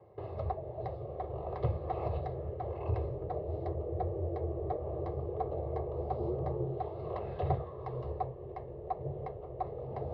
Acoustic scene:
car